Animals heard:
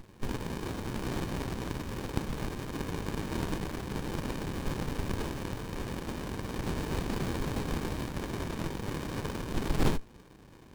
Black-throated Blue Warbler, Ovenbird, Pine Warbler, Red-eyed Vireo